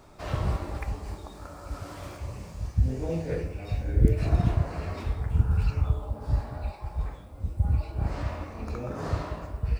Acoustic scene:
elevator